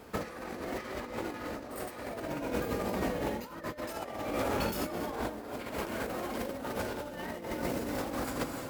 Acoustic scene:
restaurant